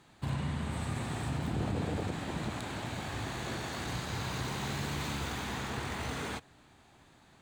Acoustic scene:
street